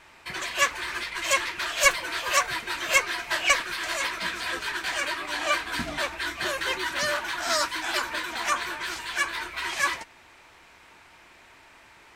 A market place in France with ducks and chicken